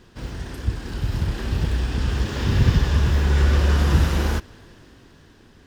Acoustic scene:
residential area